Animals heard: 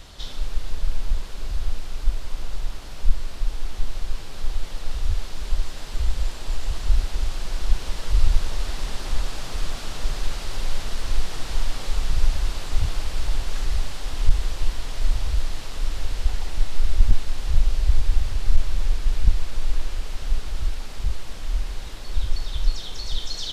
Black-and-white Warbler, Ovenbird